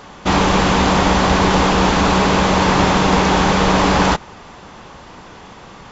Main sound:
pump